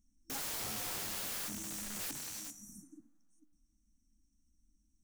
Angry Crowd
These people sure are angry.
angry, audience, boo, booing, crowd, mad, outraged